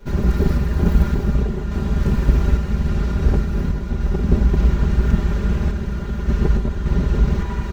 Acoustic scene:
residential area